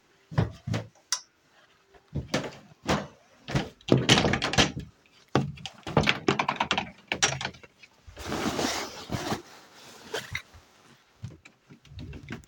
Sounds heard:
footsteps, wardrobe drawer open close